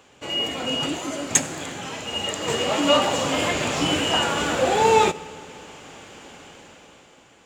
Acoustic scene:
subway station